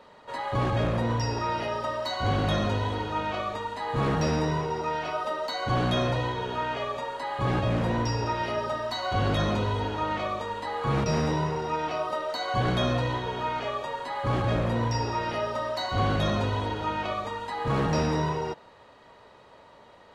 A choir sound with alt rock elements and orchestral elements in my bands new ep titled "virus"
Alt, Choir, Rock